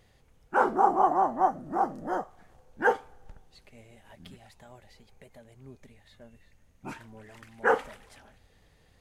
amb - cecebre 12 chu
dog, trees